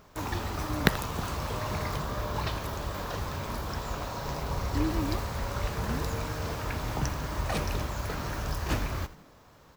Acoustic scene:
park